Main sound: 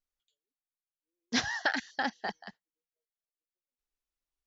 laughter